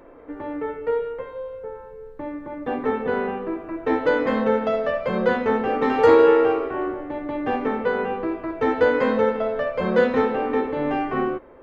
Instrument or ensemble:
solo piano